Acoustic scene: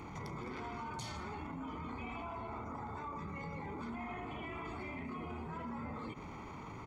cafe